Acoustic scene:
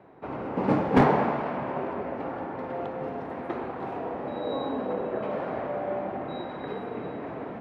subway station